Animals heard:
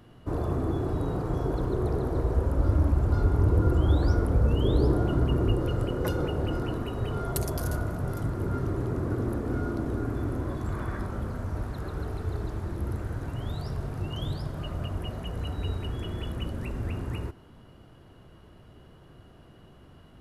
Black-capped Chickadee, Canada Goose, Northern Cardinal, Song Sparrow